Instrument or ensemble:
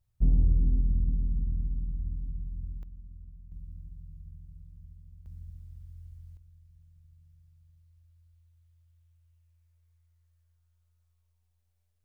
bass drum